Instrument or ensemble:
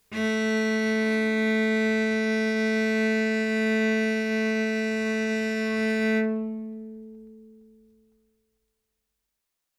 cello